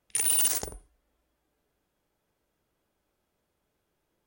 0015 Bottom Studs
Recordings of the Alexander Wang luxury handbag called the Rocco. Bottom Studs